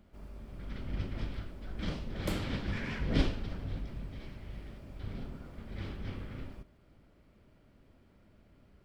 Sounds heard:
wind